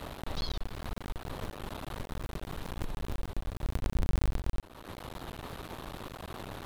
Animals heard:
Hawaii Amakihi